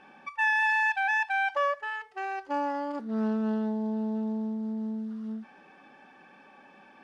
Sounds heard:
wind instrument and woodwind instrument, musical instrument, music